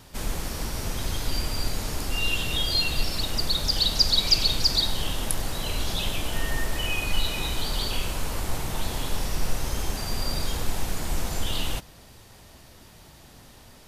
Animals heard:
Black-throated Green Warbler, Blackburnian Warbler, Hermit Thrush, Ovenbird, Red-eyed Vireo, Scarlet Tanager